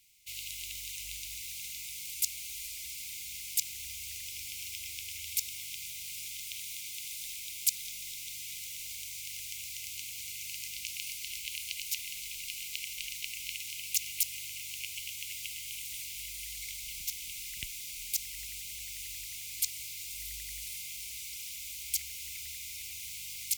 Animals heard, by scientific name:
Yersinella raymondii